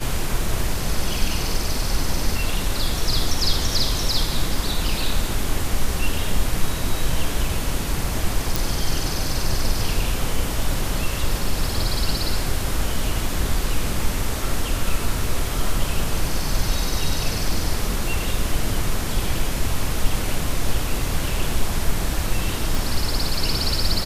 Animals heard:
Black-capped Chickadee, Chipping Sparrow, Ovenbird, Pine Warbler, Red-eyed Vireo